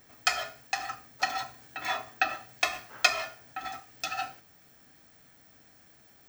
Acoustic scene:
kitchen